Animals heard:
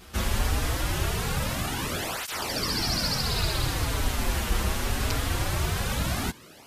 Pine Warbler